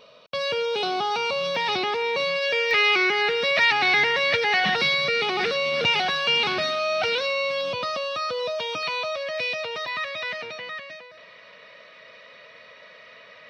guitar tapping riff
A short guitar-tapping riff based on a melody by Edvard Grieg.
Electric-guitar, finger-tapping, Grieg